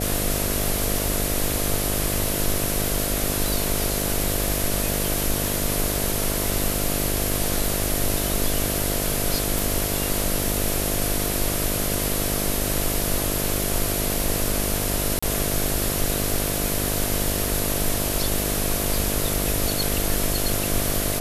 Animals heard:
Hawaii Amakihi